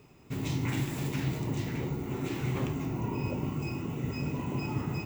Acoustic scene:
elevator